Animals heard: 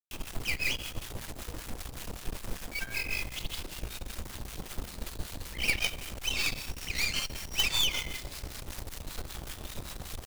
American Robin, Black-throated Green Warbler, Eastern Wood pewee, Ovenbird, Wood Thrush